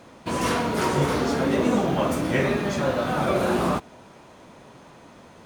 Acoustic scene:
crowded indoor